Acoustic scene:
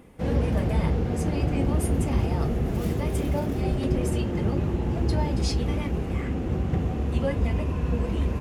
subway